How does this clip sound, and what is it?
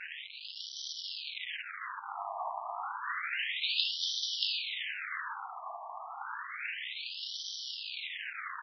A lot of sound design effect sounds, like for breaking bones and stuff, are made from 'vegetable' recordings. Two Behringer B-1 mics -> 35% panning.